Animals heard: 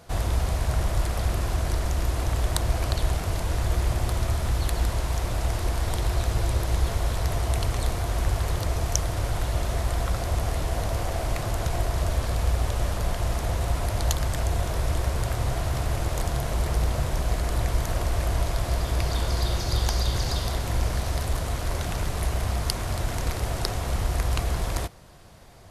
Ovenbird